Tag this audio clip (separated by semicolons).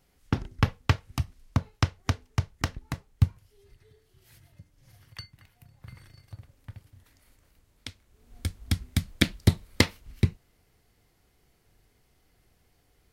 sonicsnaps; rennes; france; lapoterie